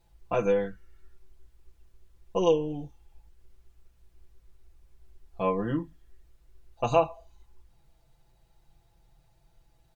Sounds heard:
laughter, human voice